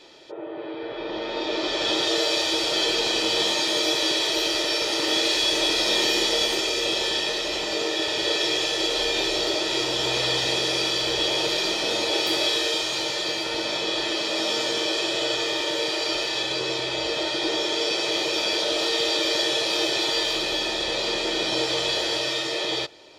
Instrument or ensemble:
suspended cymbal